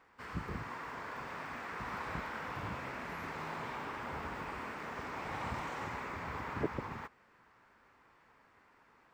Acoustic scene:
street